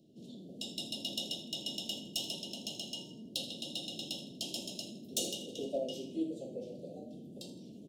FX - golpes de cucharon en la pota 2
kitchen, beat, food